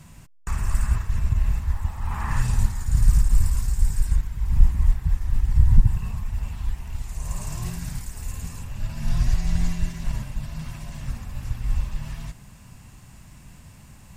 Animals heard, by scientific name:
Chorthippus biguttulus